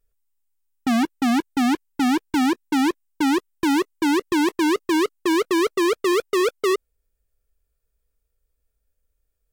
Going up
Bip sounds to show something rising.
Made for a short film: